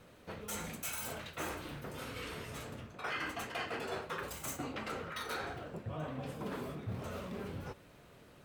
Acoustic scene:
restaurant